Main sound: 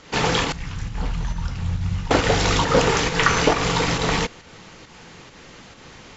pump